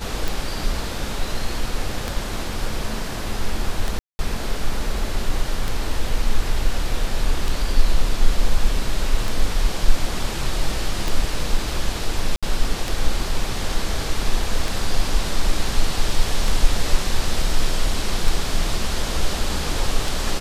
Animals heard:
Eastern Wood pewee